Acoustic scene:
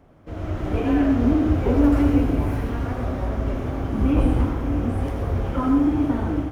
subway